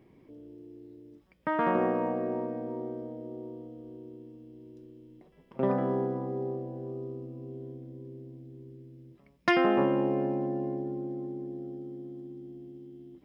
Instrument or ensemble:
electric guitar